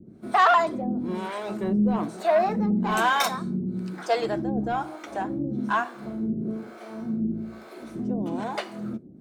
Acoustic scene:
restaurant